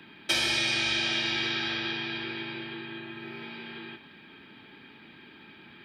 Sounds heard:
crash cymbal, cymbal, percussion, musical instrument, music